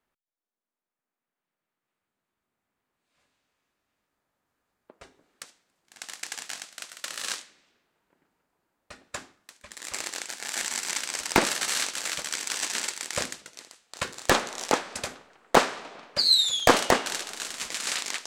56 shot candle barrage 1, 5th november 2012
This is a recording of a 56 shot candle barrage garden firework being set off on bonfire night (november 5th) 2012.
The firework contained shells which crackle, bang, and whistle.
Recording date: 2012/11/05
Recording location: my back garden, crosby, liverpool, merseyside, UK.
Recording equipment: 2X Shore SM58 dynamic cardioid microphones arranged in a spaced pair, into a Behringer XENYX QX mixer, into the olympus DM5 digital recorder.